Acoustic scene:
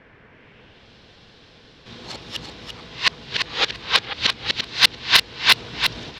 kitchen